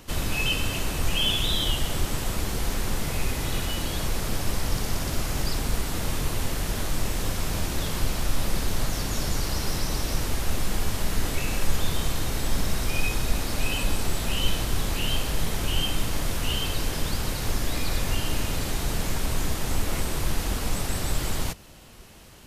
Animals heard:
Black-capped Chickadee, Blue Jay, Common Yellowthroat, Nashville Warbler, Northern Parula, Olive-sided Flycatcher, Swainson's Thrush